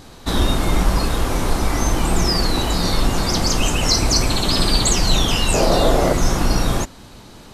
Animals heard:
Rufous-collared Sparrow